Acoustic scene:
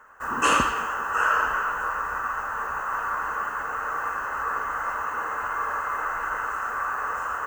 elevator